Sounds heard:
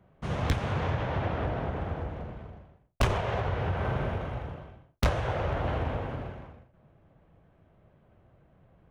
gunshot and gunfire, explosion